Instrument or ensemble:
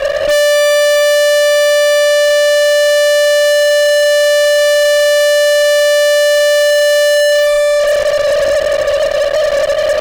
tenor saxophone